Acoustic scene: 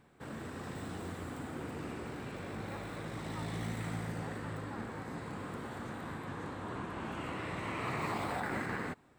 street